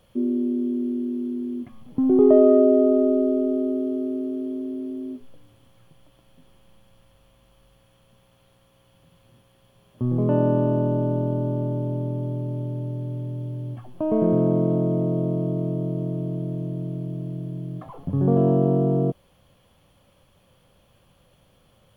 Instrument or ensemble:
electric guitar